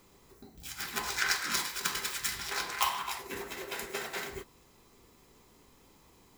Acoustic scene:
restroom